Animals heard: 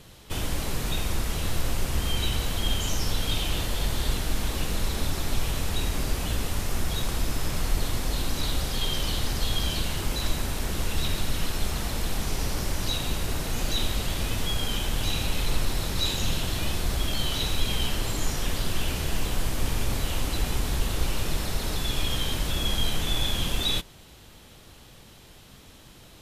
Black-capped Chickadee, Blue Jay, Dark-eyed Junco, Ovenbird, Red-eyed Vireo